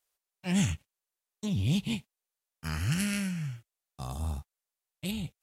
Small Smurf Noises
You roamed a forest and suddenly meet a little man who likes to make random noises. A classic, right?
little, pitch, rpg, small, smurf, voice